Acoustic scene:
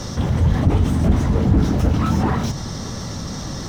bus